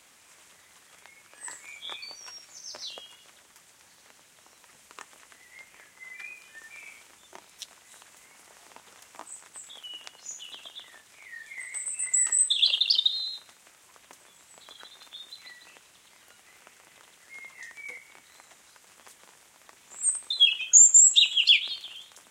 Birdsong In The Rain
A stereo field-recording of birdsong during a light shower of rain.The heavier plops are drips from a nearby tree. Rode NT-4 > FEL battery pre-amp > Zoom H2 line-in under an umbrella.
bird, birds, field-recording, rain, singing-in-the-rain, stereo, umbrella, xy